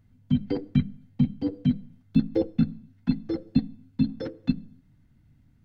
Zulu 65 G BUBBLE 01
Reggae rasta Roots
Reggae, Roots, rasta